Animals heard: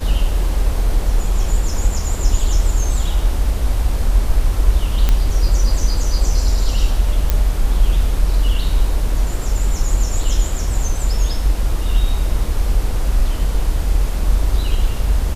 Black-and-white Warbler, Nashville Warbler, Red-eyed Vireo